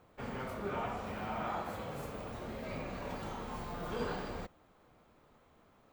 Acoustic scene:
cafe